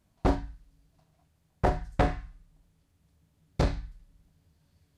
Banging the outside of a large plastic barrier that is usually filled with water while hanging the DS-40 with it's strap down through a 2 inch port and recording from the interior. Try that with a boom mic...